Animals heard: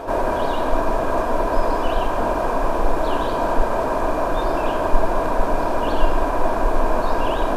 Red-eyed Vireo